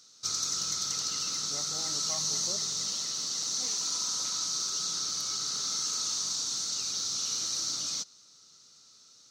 Cicadas at Rock House 2016-06-12 6:45 p.m.
2016-06-12
Rock House, Hocking Hills
Logan, Ohio
In late spring 2016, seventeen-year cicadas emerged in a section of the United States that includes eastern Ohio. The cicadas crawl out of the ground, shed their skins, and climb up into the trees. One cicada makes a loud and distinctive sound, but a whole group of them creates a dull roar.
This recording was made at the Rock House in Hocking Hills State Park near Logan, Ohio. The constant chorus is overlaid by regular M. cassini calls. The audio is occasionally interrupted by my own footsteps and by tourists talking to each other.
Sound recorded using the built-in mic on an iPhone 5.